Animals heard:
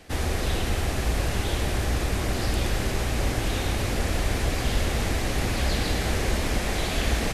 Red-eyed Vireo